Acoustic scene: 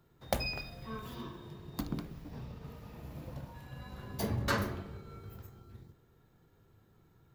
elevator